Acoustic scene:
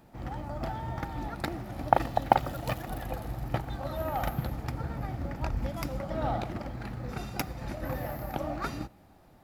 park